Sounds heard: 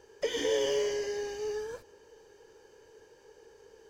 breathing, respiratory sounds